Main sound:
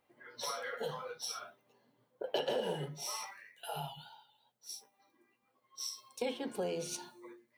sniff